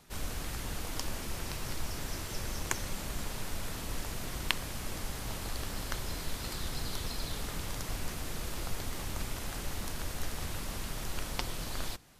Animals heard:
Blackburnian Warbler, Ovenbird